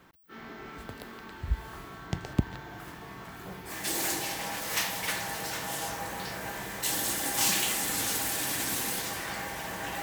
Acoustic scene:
restroom